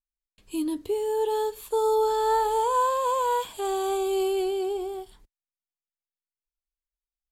female singing "in a beautiful way"
Dry clip of me singing "in a beautiful way". Reverb and chorus removed.
Recorded using Ardour with the UA4FX interface and the the t.bone sct 2000 mic.
You are welcome to use them in any project (music, video, art, etc.). If you would like me to hear it as well, send me a link in a PM.
More clips from this song coming soon.